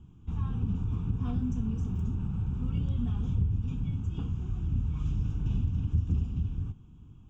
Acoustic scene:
bus